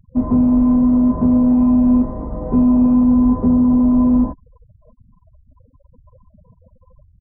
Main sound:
slide rail